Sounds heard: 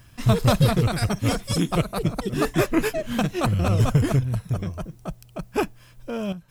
laughter, human voice